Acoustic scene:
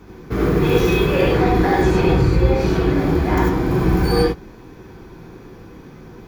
subway